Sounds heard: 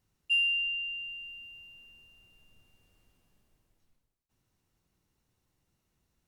marimba and xylophone, mallet percussion, percussion, musical instrument, music